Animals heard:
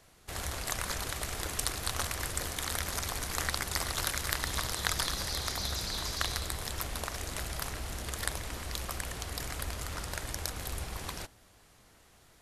Ovenbird